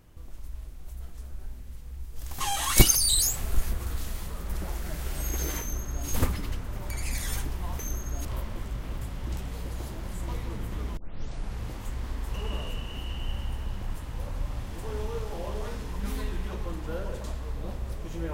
0121 Market door
People talking Korean. Door opening
20120121
korean, voice